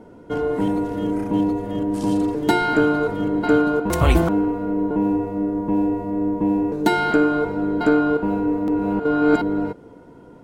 The end of one of my original songs called "I Still Dream". Plenty of warping and pitch shifting can be heard.